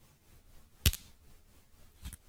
Cracking Sticks One
Sound of popping or crackling wood, log, or kindling burning in a fire. Recorded on a Rode mic and Zoom H4N Pro.
burn, crack, crackle, fire, fireplace, flames, kindling, pop, snap, wood